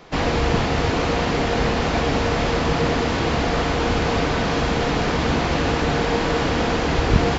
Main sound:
fan